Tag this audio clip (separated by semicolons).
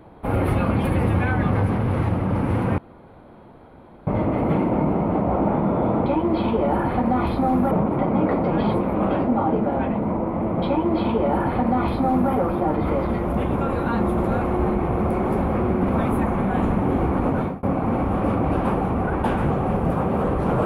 transport; tube; london; london-underground; train; underground